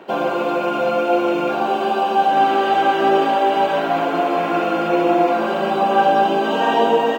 Epic chorus-song.
Sounds & Synths:Epic voices By Sf2,Ableton live,Kontakt.